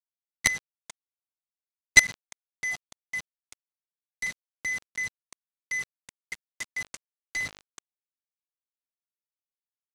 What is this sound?
Bad Fluorescent lamp clicks recorded in my bathroom with iPhone+Tascam iM2 microphone
light, broken, sfx, lamp, bulb, crackle, clicks, electricity